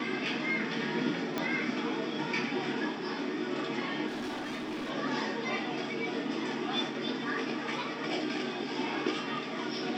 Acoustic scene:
park